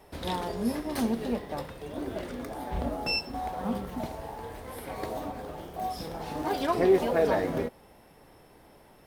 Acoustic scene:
crowded indoor